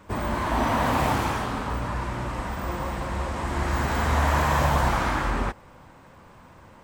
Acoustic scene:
street